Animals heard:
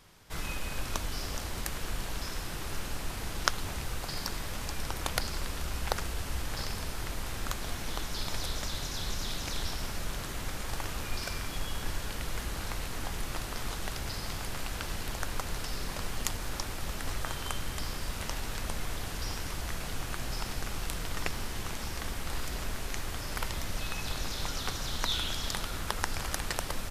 Blue-headed Vireo, Hermit Thrush, Ovenbird